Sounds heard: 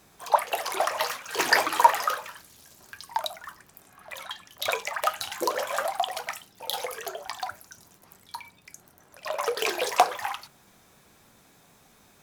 drip, trickle and dribble, bathtub (filling or washing), breathing, splash and splatter, respiratory sounds, liquid, pour, domestic sounds and home sounds